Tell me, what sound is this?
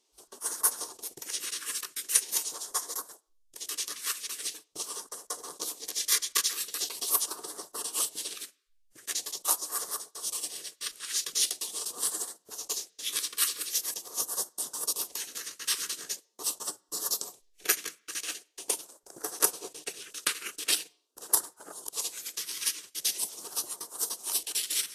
psaní brkem 02
A guill writing on paper.